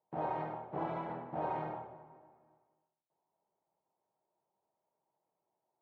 Stereotypical drama sounds. THE classic two are Dramatic_1 and Dramatic_2 in this series.